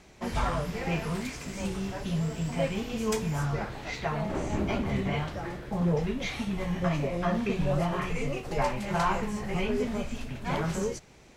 Train Luzern-Engelberg
Train from Luzern to Engelberg. There's some people talking Swiss-german. You can hear the announcement through the speaker, the door, and the start
schweizerdeutsch, train, swiss-german, Station, announcement, Luzern, Engelberg, voice, ambience, people, field-recording